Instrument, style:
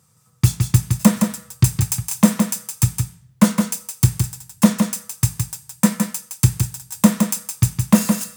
drum kit, rock